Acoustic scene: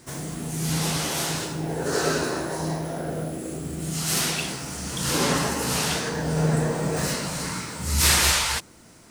elevator